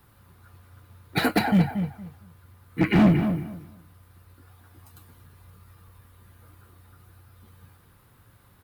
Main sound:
throat clearing